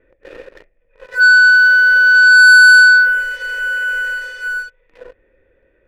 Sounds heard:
wind instrument and woodwind instrument, musical instrument, music